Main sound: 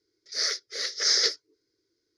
sniff